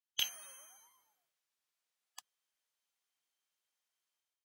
A retro video game reload sound effect.
game, nes, reload, retro, video